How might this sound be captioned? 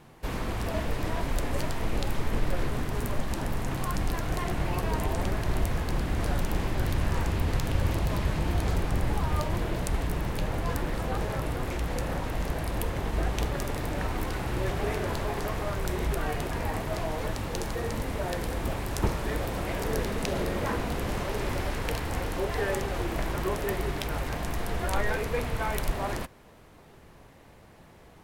The ambience at Schiphol Plaza after a small rainshower.